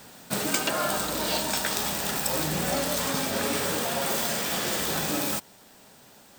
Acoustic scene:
restaurant